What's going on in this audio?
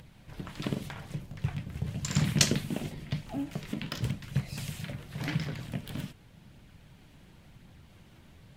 Toy-Wooden-Blocks Child
Wooden-Toy-Blocks, sfx, Child